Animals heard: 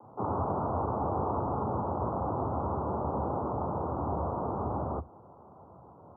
Red-eyed Vireo